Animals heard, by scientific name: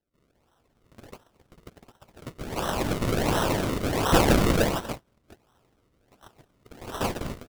Magicicada septendecim